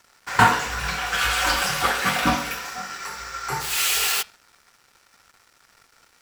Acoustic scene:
restroom